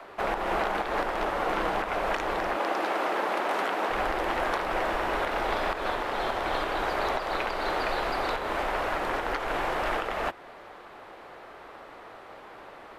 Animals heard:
Black-throated Green Warbler, Ovenbird